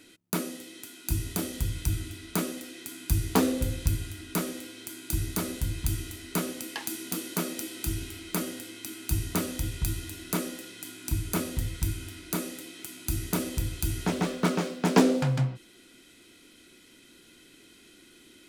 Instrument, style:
drum kit, rock